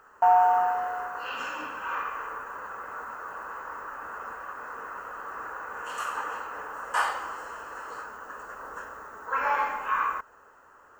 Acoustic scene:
elevator